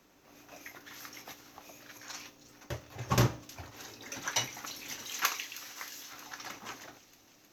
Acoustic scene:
kitchen